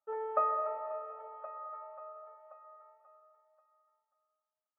Two tones creating tension, part of Piano moods pack.
calm, delay, mellow, mood, phrase, piano, reverb